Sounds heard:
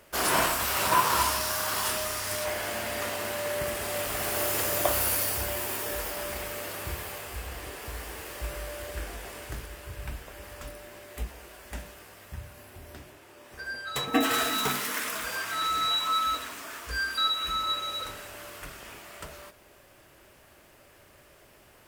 bell ringing, footsteps, toilet flushing, vacuum cleaner